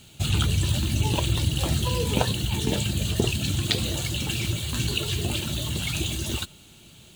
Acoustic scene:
park